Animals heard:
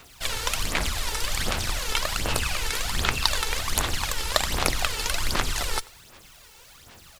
American Robin